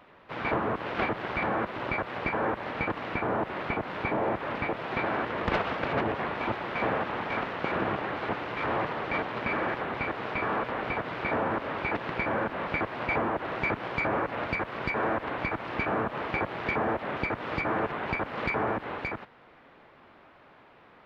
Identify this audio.
digital pulse 7mhz
A repeating pulse from a shortwave radio broadcast between 7-8 MHz. The frequency of the pulse is around 1000Hz with a noise component.
atmospheric, digital, electronic, noise, radio, shortwave, static